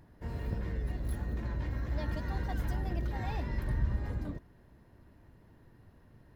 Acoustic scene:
car